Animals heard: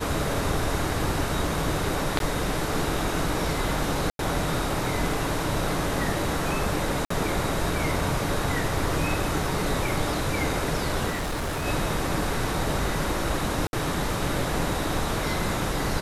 Yellow-backed Oriole